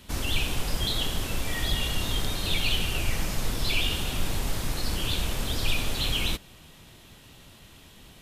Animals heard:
Red-eyed Vireo, Veery, Wood Thrush